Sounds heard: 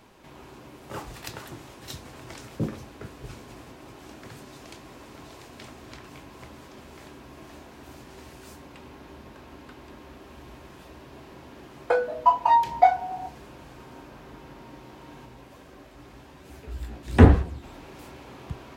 phone ringing, wardrobe drawer open close